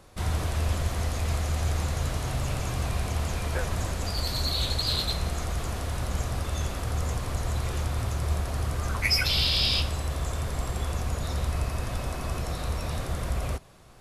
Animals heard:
Red-winged Blackbird